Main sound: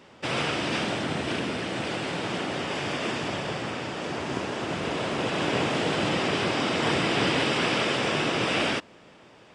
waves